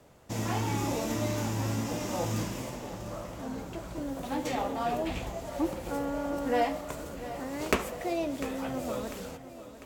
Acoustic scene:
cafe